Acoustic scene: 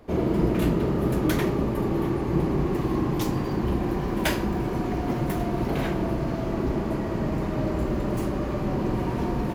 subway